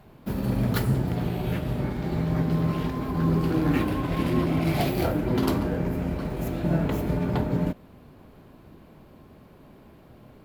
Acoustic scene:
cafe